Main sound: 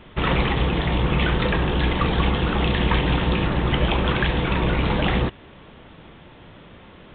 pump